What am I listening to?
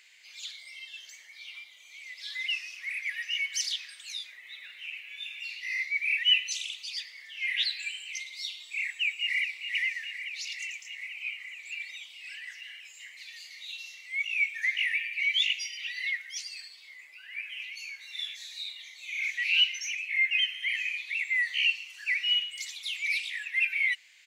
Birds in the morning in small town (cleaned and looped verison)
Mic: AKG P420 Interface: Presonus studio 18|10
Recorded through window in my room in Piotrkow Trybunalski (Poland).
I cut out cleanest fragments from files I previously uploaded and do some noise reducing.
field-recording, small, birds, morning, loop